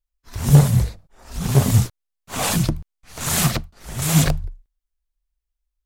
Creating wooshes from rubbing a carboard box with a woodn stick. Normalised.
wood, movement, stinger, woosh, cardboard